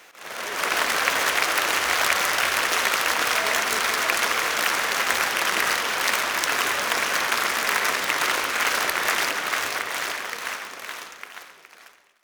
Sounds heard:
applause, human group actions